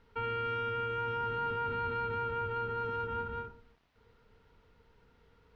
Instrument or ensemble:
contrabass